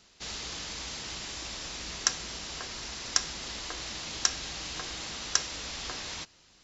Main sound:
valve